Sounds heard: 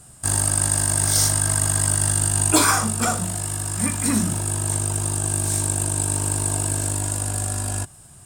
coffee machine, microwave